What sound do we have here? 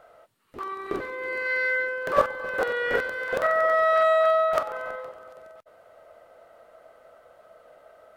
Clarinet reverb estimation NML approach